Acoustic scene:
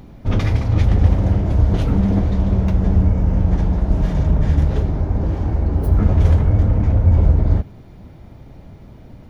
bus